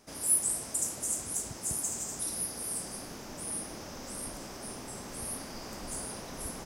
Costa Rica 5 More Birds Insects
jungle, summer, ambiance, central-america, costa-rica, birds